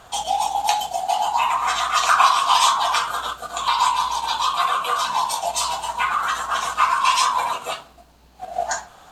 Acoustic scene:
restroom